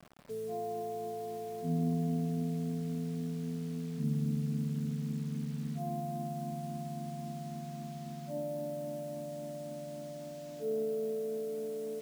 Yamaha PSS-370 - Sounds Row 4 - 11
Recordings of a Yamaha PSS-370 keyboard with built-in FM-synthesizer
Yamaha, Keyboard, PSS-370, FM-synthesizer